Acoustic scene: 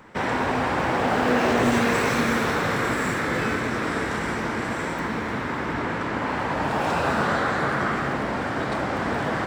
street